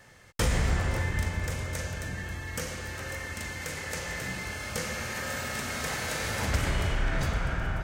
Drum End8
This set of bit for your finals or transition in the trailers.
Use this for your epic cinematic trailer! Or...as you wish :) it's 100% free for all!
Real-time recorded, in Edison by FruityLoops.
In the end, i use Sony SoundForge for volume control edited.
Thanks all, and Enjoy, my Best Friends!
drum, horror, movie-trailer, rhythm, epic-sound, bass, trailer, tribal, trailer-end, dance, loop, epic-drum, deep, beat, end-trailer, mystic, kick, transition-beat